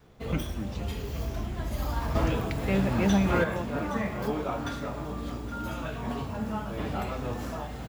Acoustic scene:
restaurant